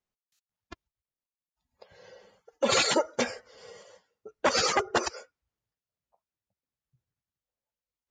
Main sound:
cough